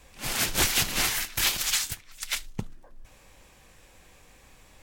Tissue paper being scrunched up into a ball.